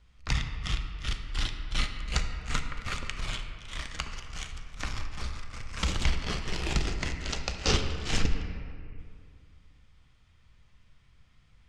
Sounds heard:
tearing